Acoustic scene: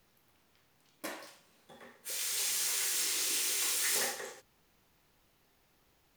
restroom